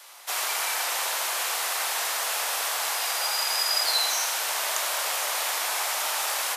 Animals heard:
Black-throated Green Warbler, Blue Jay